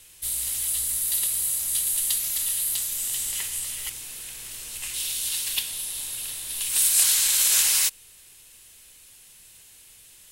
PressureCooker Bubbles
Pressure cooker with hot air and bubbles of boiling water. Recorded with H4nsp recorder. Pressure variations and bubbles splashing.
pressure, cooker, bubbles